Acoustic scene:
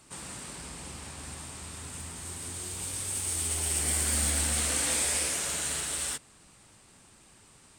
street